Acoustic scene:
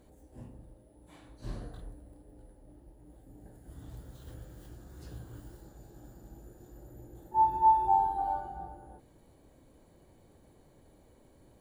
elevator